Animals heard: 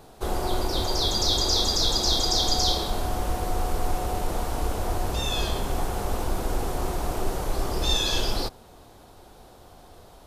Blue Jay, Common Yellowthroat, Ovenbird